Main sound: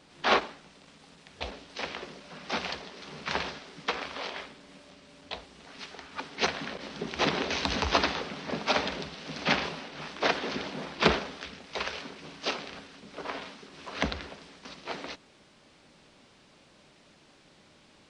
footsteps